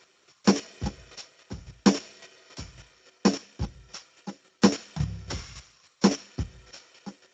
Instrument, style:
drum kit, rock